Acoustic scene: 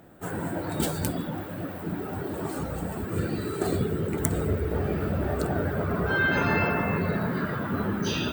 elevator